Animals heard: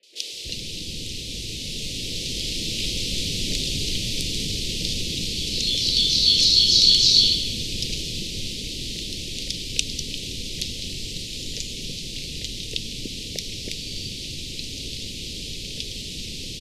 Black-throated Green Warbler, Ovenbird